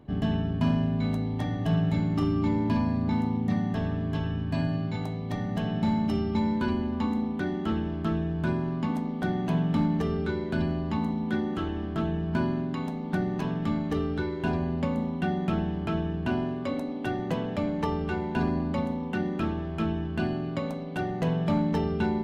Joy Safari
A happy song with a stable hypnotic 'build up'.
acoustic, ambient, drums, guitar, happy, hypnotic, music, pizzicato, song, strings, xylophone